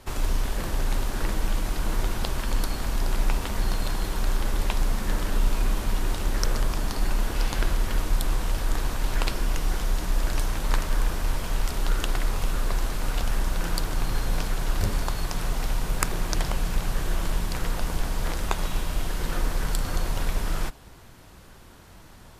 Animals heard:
American Crow, Red-winged Blackbird